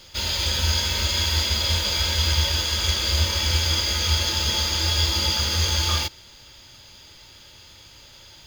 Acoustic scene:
restroom